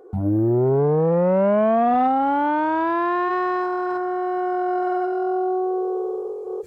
Mangled snippet from my "ME 1974" sound. Processed with cool edit 96. Step three, stretched some more.